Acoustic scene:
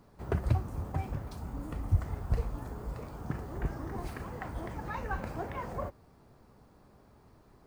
park